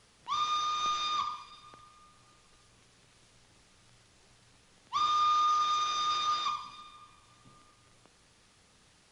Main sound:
bell